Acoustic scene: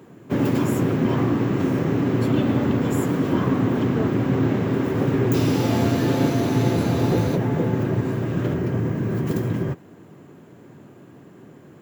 subway